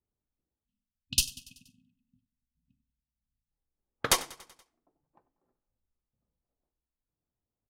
A forceful smack of a foosball against the piece of wood at the back of the goal.